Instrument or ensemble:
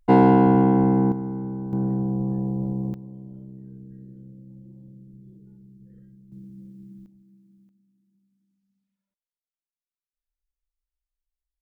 harpsichord